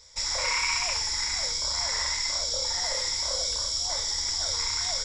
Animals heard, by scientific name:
Boana albopunctata, Boana lundii, Dendropsophus cruzi, Physalaemus cuvieri